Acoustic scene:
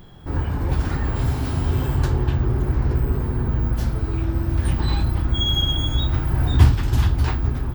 bus